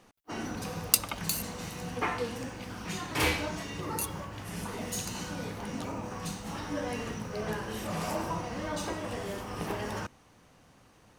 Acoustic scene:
restaurant